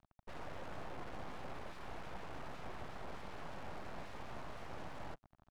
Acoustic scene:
elevator